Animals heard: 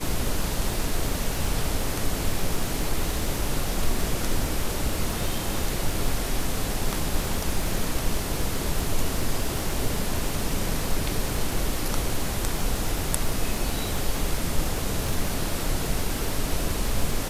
Hermit Thrush